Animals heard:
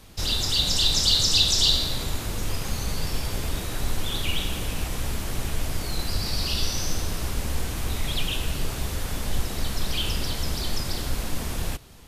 Black-throated Blue Warbler, Brown Creeper, Eastern Wood pewee, Ovenbird, Red-eyed Vireo